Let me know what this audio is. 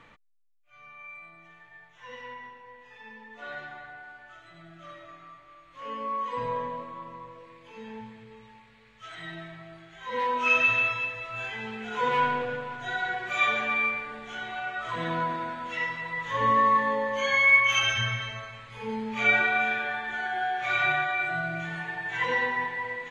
A collection of creepy music box clips I created, using an old Fisher Price Record Player Music Box, an old smartphone, Windows Movie Maker and Mixcraft 5.